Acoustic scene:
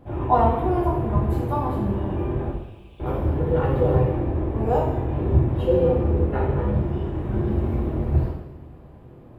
car